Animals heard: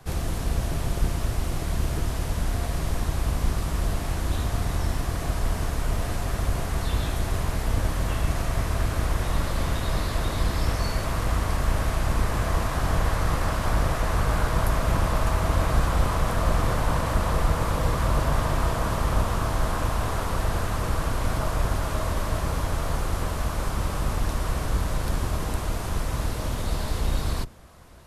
Common Yellowthroat